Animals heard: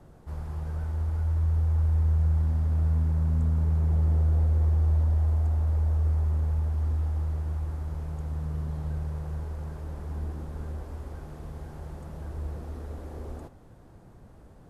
American Crow